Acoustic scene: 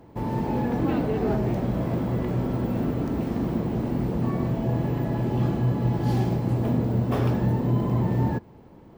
crowded indoor